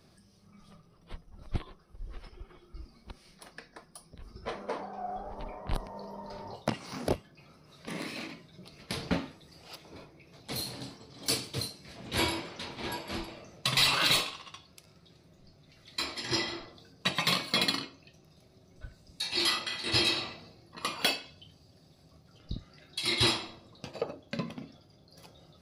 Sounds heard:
coffee machine, cutlery dishes, running water